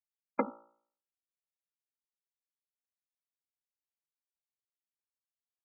Stone On Water 02
water, Waves, Nature, Rock